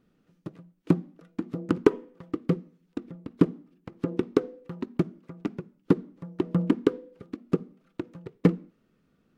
A small section of bongo playing, recorded in studio.